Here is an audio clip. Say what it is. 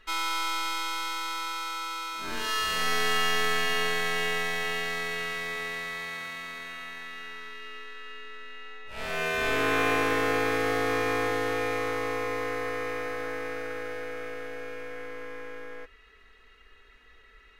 This pack comprises a series of sounds I programmed in the Aalto software synthesizer designed by Randy Jones of Madrona Labs. All the sounds are from the same patch but each have varying degrees of processing and time-stretching. The Slow Aalto sound (with no numeric suffix) is the closest to the unprocessed patch, which very roughly emulated a prepared piano.